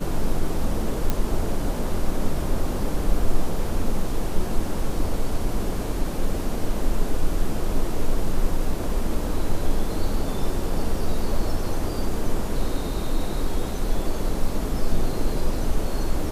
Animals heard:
Winter Wren